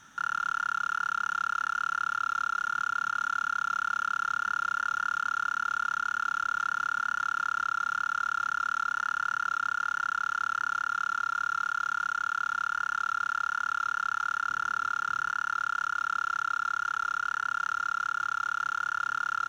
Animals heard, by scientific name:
Gryllotalpa gryllotalpa